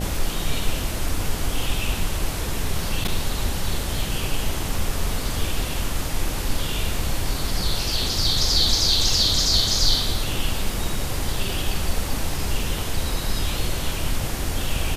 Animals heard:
Ovenbird, Red-eyed Vireo, Winter Wren